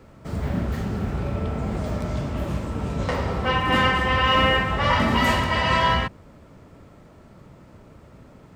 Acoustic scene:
subway station